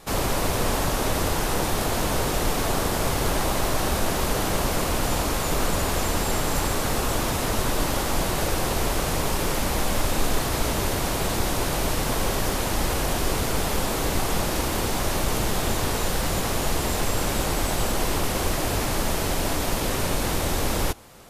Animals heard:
Golden-crowned Kinglet